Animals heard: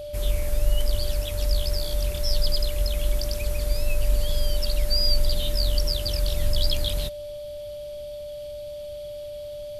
Eurasian Skylark